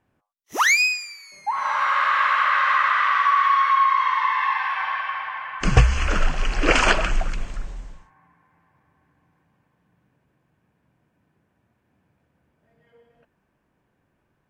boing scream splash
made this for a sound track for home movie with grand kids
made, up